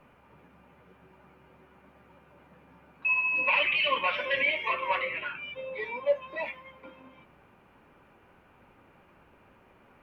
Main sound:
throat clearing